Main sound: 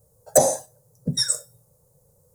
throat clearing